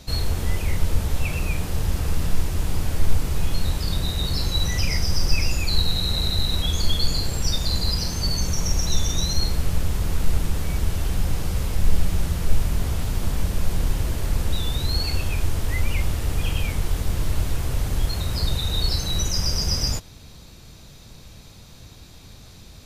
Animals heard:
American Robin, Eastern Wood pewee, Winter Wren